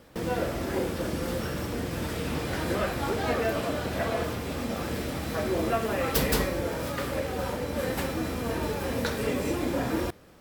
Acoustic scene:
restaurant